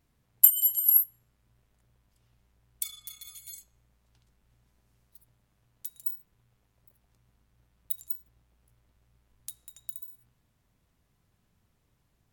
I was not happy with the actual shell casing form the pistol that my ex stepdad shot up the living room with and I have no spent AK shells so I set about looking for alternative sources of the "ejected shell hitting the street" sound. This is a hand cuff key, a suitcase key and a metal guitar pick.